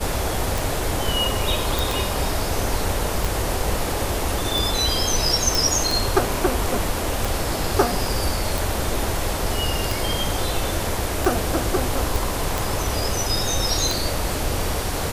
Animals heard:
Hermit Thrush, Hermit Warbler, Orange-crowned Warbler